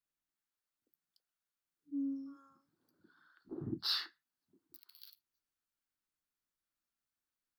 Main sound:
sneeze